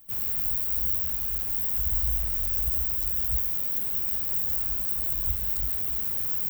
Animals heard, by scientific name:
Stethophyma grossum